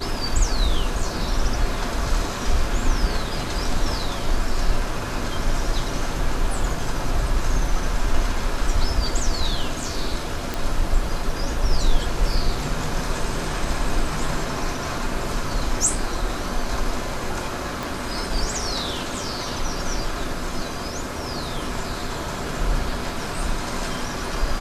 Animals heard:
Rufous-collared Sparrow, Yellow-faced Grassquit